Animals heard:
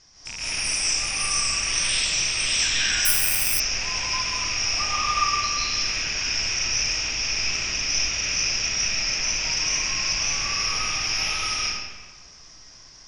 Black-faced Antthrush, Gray Antbird, Screaming Piha